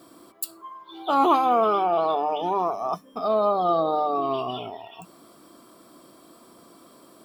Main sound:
sigh